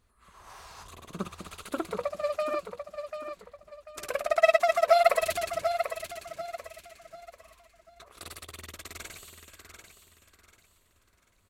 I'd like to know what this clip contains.
velociraptor tongue flicker